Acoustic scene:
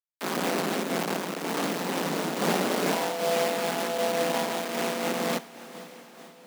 crowded indoor